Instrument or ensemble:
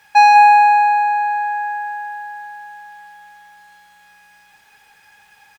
piano